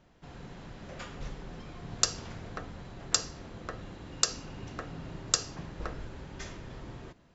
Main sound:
valve